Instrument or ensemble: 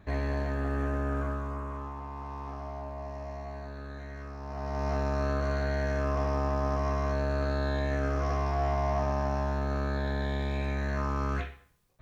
didgeridoo